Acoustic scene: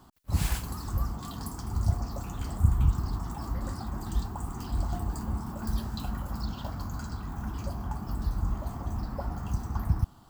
park